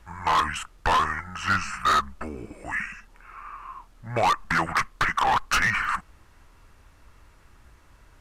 not much meat
2of2
made in Audacity with just a change of pitch
demon, devil, dog, food, humour, satanic, video-game